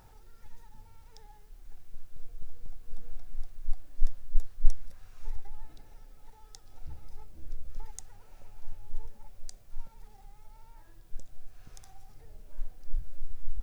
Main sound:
mosquito